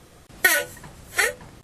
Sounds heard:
fart